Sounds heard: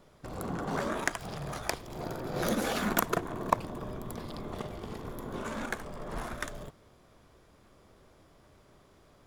skateboard, vehicle